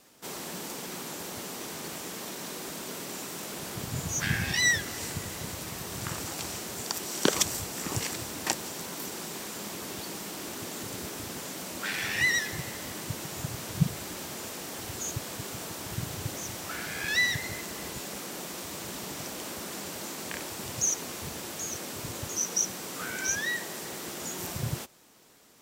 Kökar Oppsjön bird
Bird of prey circling around Oppsjön lake on the island of Kökar in Åland, Finland. Recorded from a hiking trail with an iPhone 4S internal mic.
bird, bird-of-prey, Finland, land